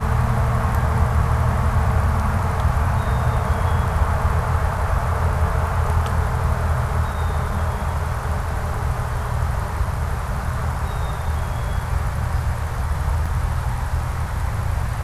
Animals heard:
Black-capped Chickadee